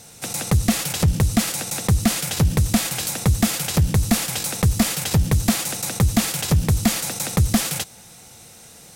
Spyre Noisy Break
bass, beats, drum, dnb, jungle, noisy, break, spyre